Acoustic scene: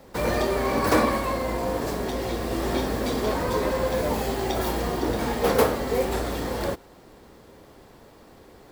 restaurant